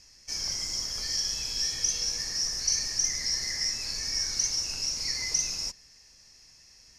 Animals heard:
Black-tailed Trogon, Gray-fronted Dove, Hauxwell's Thrush, Long-billed Woodcreeper